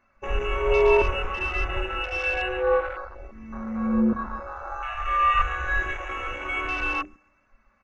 Ambient Horror Loop
I remade it with Audiacity and this is the result.
Loop, Scary, Ambient, Horror